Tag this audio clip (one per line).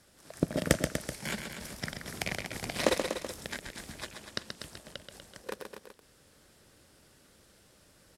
dog
monster
chew
crunch